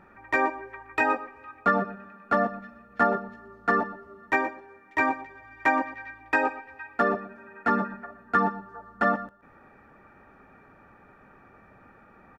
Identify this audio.
zulu 90 CG key chop
Reggae rasta Roots
rasta, Roots, Reggae